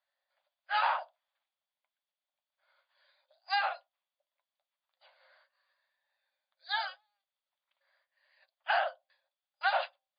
Male 20 yo was shot on back / sword stroke / grenade explode on foot